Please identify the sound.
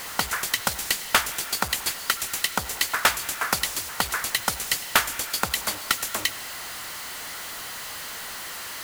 HH filter3
FX, filter